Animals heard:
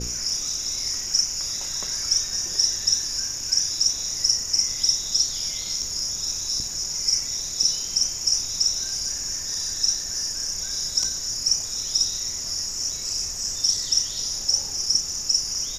Bluish-fronted Jacamar, Dusky-capped Greenlet, Plumbeous Pigeon, Russet-backed Oropendola, Wing-barred Piprites, unidentified bird